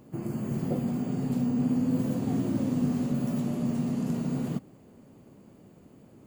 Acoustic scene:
bus